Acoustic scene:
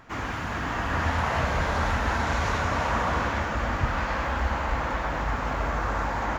street